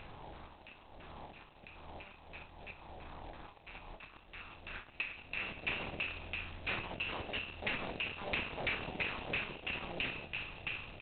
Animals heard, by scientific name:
Dendropsophus minutus